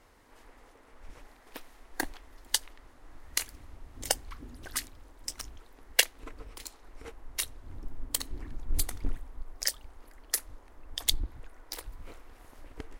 Walking through puddle
puddle, splash, wet, footsteps, walking, step, ground, steps, foot, water